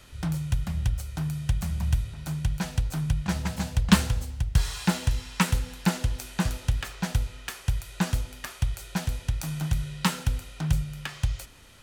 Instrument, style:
drum kit, jazz